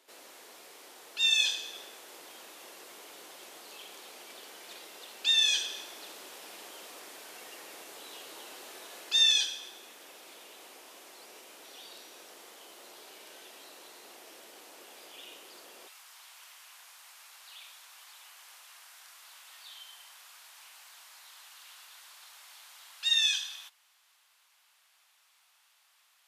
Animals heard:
Black-throated Green Warbler, Blue Jay, Ovenbird, Red-eyed Vireo